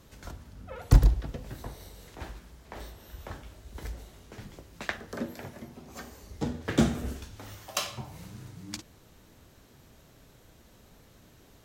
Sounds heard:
door open close, footsteps, light switch